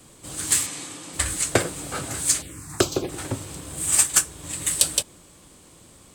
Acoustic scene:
kitchen